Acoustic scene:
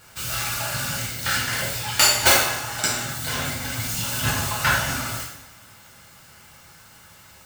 kitchen